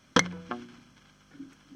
Noise on the guitar track just before recording.
I copied this noise before cut it on the track.
Stack: Stratocaster with Seymour Duncan humbucker sensor -> M-Audio FastTrack Ultra 8R -> Digital recorder.
Mono